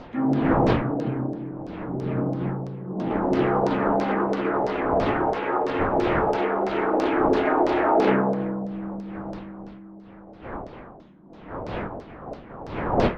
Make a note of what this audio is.
timp64 coinspin
spinning a coin (i think it was a penny) on the head of a timpano (kettle drum). the mic (marshall MXL 2003) is close, about 15 cm above the head... the coin rolls around the head a bit, then comes to rest under the mic (which took quite a few tries :> ) this is on the smaller of the two timpani (64 cm). unprocessed except for a little noise reduction.
timpani, flickr, coin, spin